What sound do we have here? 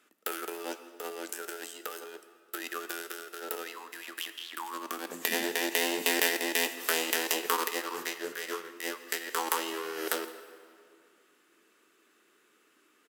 Turkic Jews Harps Improv
Two kinds of Jew's Harps (mouth harps), from the instrument collection of my friend in Kashiwa, Japan. She did a a really nice improvisation that includes low and high sounds, calm and crazy patterns, and even a kind of vocoding (synthesizer voice like sound) near the end.
Recorded with Zoom H2n in MS-Stereo.